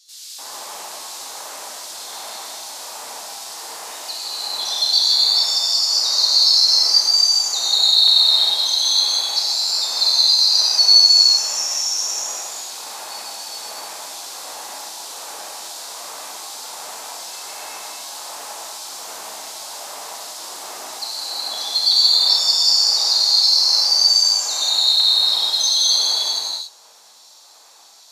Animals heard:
Black-throated Green Warbler, Hermit Thrush, Northern Flicker, Winter Wren